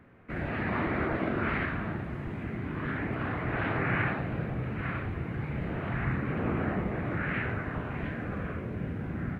Perfect Clean Airplane Taking off at Beirut airport with stereo pan
A stereo recording from the side view of the airplane at Beirut Airport taken from the runway
Stereo Rode NT4 microphone on a sound devices preamp
use and Abuse
reverb, Boing, take, aircraft, flying, Field, airport, plane, ambience, clean, natural, take-off, airplane, flight, aeroplane, runway, jet, Beirut, engine, takeoff, off